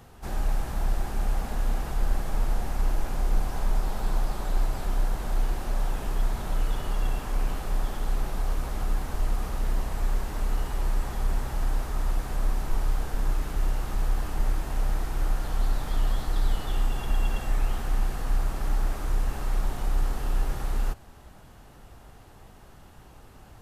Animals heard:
American Robin, Purple Finch